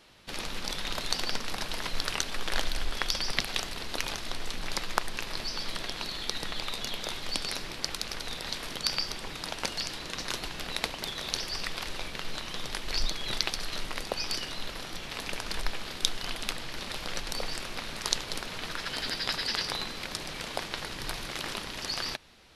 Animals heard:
Hawaii Akepa, Omao